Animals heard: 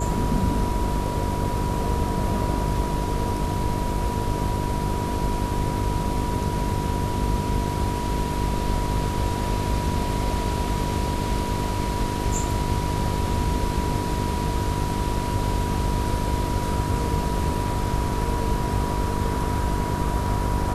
unidentified bird